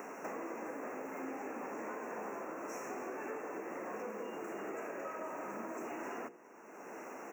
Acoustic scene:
crowded indoor